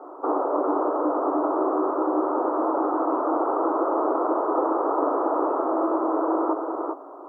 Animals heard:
Common Yellowthroat, Red-eyed Vireo